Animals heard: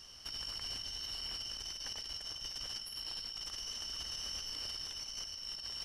White-eared Ground-Sparrow